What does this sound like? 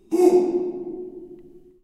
Male yells "Üh!"
Male screaming in a reverberant hall.
Recorded with:
Zoom H4n
low, male, scream, uh, vocal, yell